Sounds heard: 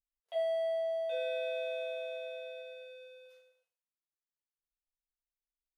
doorbell, door, domestic sounds and home sounds, alarm